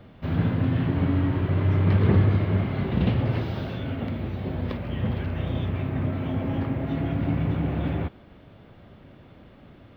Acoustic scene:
bus